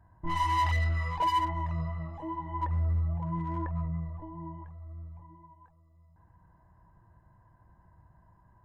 THE REAL VIRUS 14 - HEAVYPULZLEAD - E2
A pulsating sound, heavily distorted also, suitable as lead sound. All done on my Virus TI. Sequencing done within Cubase 5, audio editing within Wavelab 6.
pulsating, multisample, distorted, lead